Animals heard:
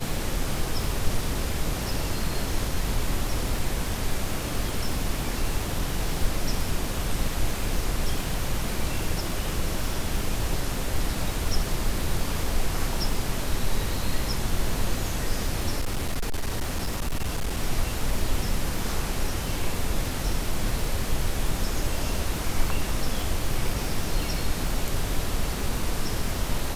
American Redstart